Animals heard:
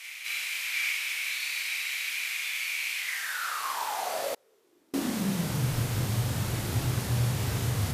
Winter Wren